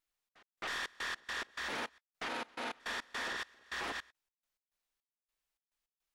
113 beat sperm innit
113 beats per minute... uhh. another remix of samples by kat.
loop, drumloop, glitch, know, dont, noise, bpm, thing, 113, circuit-bent